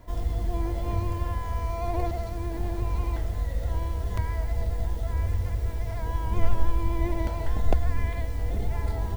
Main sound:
mosquito